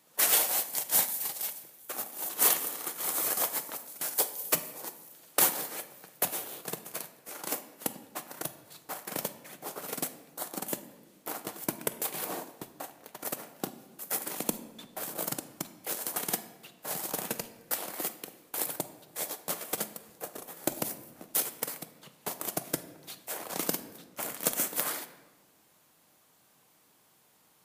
Snow and shovel
Different snow sounds, footsteps shovel and more
cold, footsteps-in-snow, shovel, snow, snow-sounds, winter